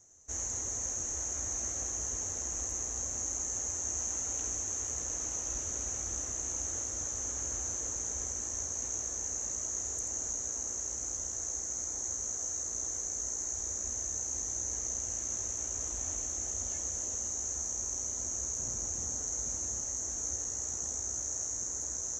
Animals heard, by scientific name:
Arunta perulata